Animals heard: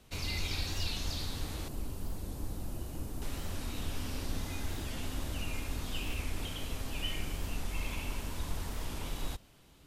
American Robin, Black-throated Blue Warbler, Ovenbird, Rose-breasted Grosbeak, Wood Thrush, Yellow-bellied Sapsucker